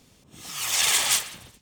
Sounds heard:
fireworks, explosion